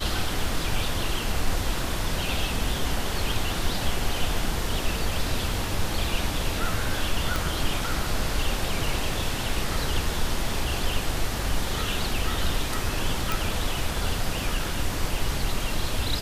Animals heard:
American Crow, Mourning Warbler, Red-eyed Vireo